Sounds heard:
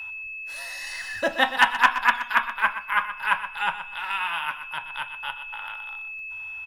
laughter, human voice